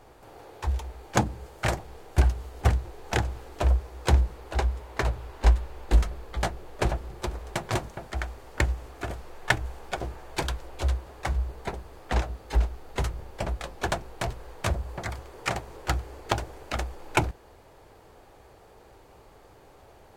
Running on wooden platform near the seaside version 3
Sound of a person running on a wooden platform. Ambient sounds which also can be heard are the ocean and crickets in the background.
Recorded on the Zoom F4 and Rode M5's
running, footsteps, walking